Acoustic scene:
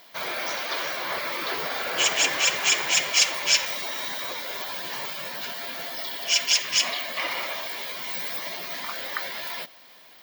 park